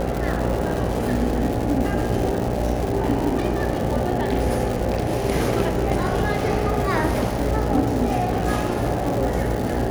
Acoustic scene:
crowded indoor